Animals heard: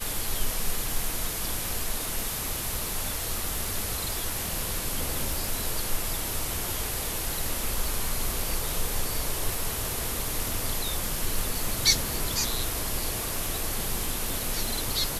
Eurasian Skylark, Hawaii Amakihi, Warbling White-eye